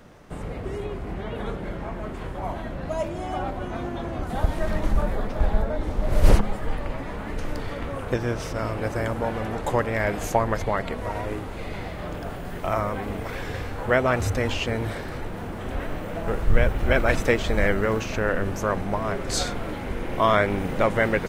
Farmer's Market (With commentary)
People talking as I walk through a farmer's market in Los Angeles, near Koreatown.
ambience, city, field-recording, Market, people, talking